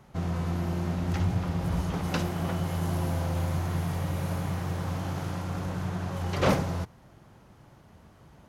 mySound GWAEtoyIS GeniusHour construction3
Genius Hour and radio club students from GEMS World Academy Etoy IS, went exploring a construction. And not just any construction... the new sport centre.
sport, construction, recording